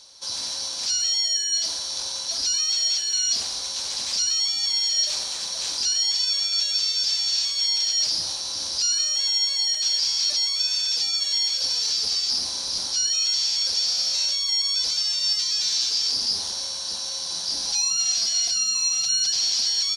lots of cool ring modulated guitar noise
distortion, guitar, noise, ring-modulation